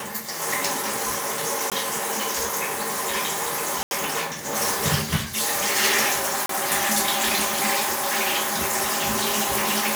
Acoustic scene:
restroom